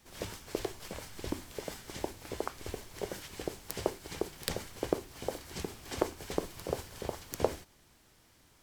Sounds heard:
run